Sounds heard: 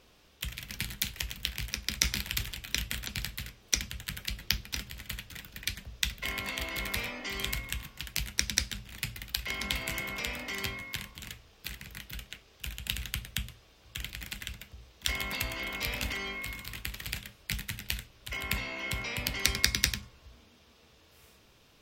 keyboard typing, phone ringing